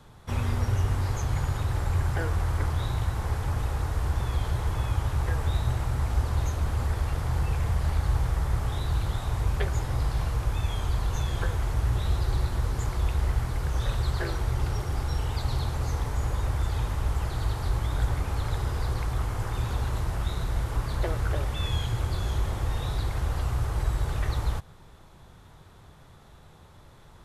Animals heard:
American Goldfinch, American Robin, Blue Jay, Eastern Towhee